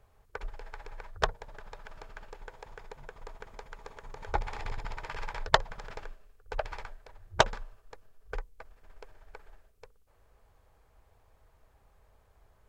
fader automation piezo
a recording of a motorized fader during playback.
2x piezo-> piezo preamp-> PCM M10.
fader, console, touch-sensitive, mixer, motorized, automation, piezo